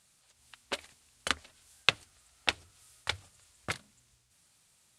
footsteps - wood stairs 02
Walking up wooden stairs with the microphone held to my feet.